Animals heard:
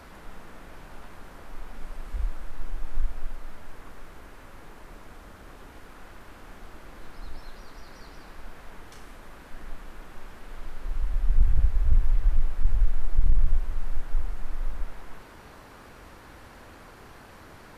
Yellow-rumped Warbler